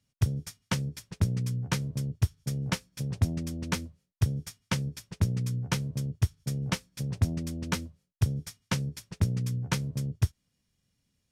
Bass loops 050 with drums long loop 120 bpm
120, 120bpm, bass, beat, bpm, dance, drum, drum-loop, drums, funky, groove, groovy, hip, hop, loop, loops, onlybass, percs, rhythm